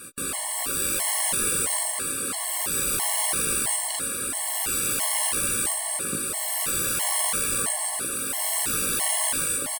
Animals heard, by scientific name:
Uromenus rugosicollis